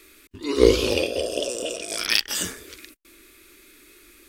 Burp Monster Zombie groan moan
Okay to be fair, it is a burp, but when you cut off the ending when i take a breath it will be easily usable for a zombie sfx.
I had a lot of fun while recording it. Haha~
moaning, groan, Burp, monster, moan, undead